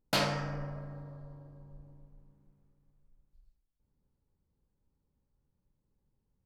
One of a pack of sounds, recorded in an abandoned industrial complex.
Recorded with a Zoom H2.
percussive, clean, percussion, industrial, metal, high-quality, urban, field-recording, metallic, city